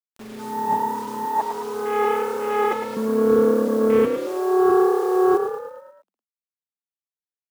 EVM grand piano sounding nice
melodic, piano, reversed, reversed-piano